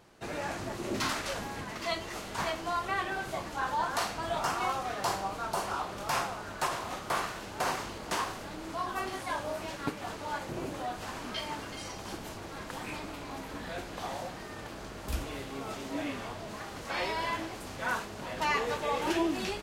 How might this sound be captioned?
Thailand Bangkok, Chinatown alley busy voices wok cooking metal carts pushed by
field-recording, cooking, Chinatown, busy, alley, Thailand, Bangkok